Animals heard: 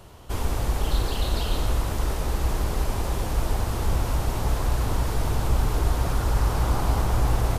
Mourning Warbler